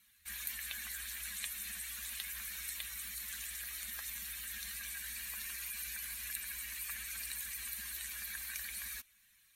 frying food on a stove top skillet